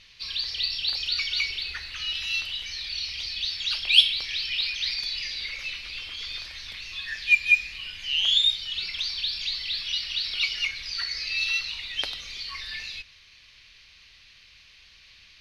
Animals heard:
Hawaii Amakihi, Iiwi, Red-billed Leiothrix